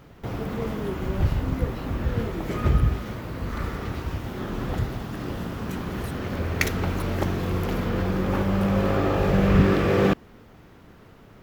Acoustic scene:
residential area